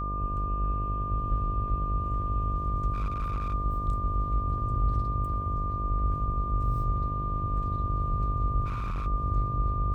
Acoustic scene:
car